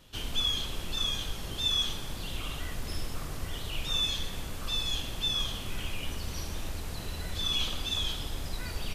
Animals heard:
American Crow, Blue Jay, Red-eyed Vireo